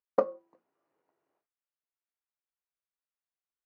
Metal Timbale closed 017
closed, conga, god, home, real, record, trash